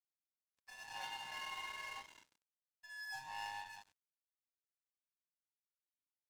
Using the tip of a drumstick to slide across a cymbal to create these sounds. Very strange and nasty inharmonics grow.
Beautiful.